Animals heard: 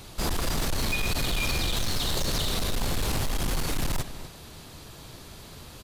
Blue Jay, Ovenbird